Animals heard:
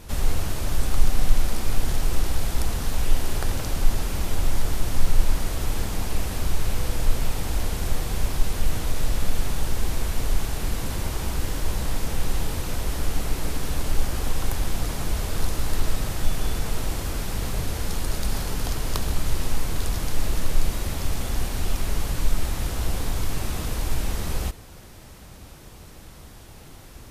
Black-capped Chickadee